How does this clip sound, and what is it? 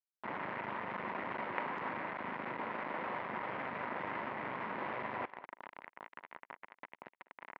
helicopter se23 3df 30-12-07
police helicopter hovering over forest hill recorded from the loft dead above my house, it hovered off else where slowly, strange as no sirens or cars whizzing or \search light.
helicopter, london, forest, hill, flight